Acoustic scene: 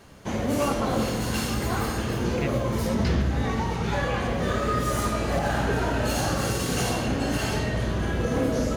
crowded indoor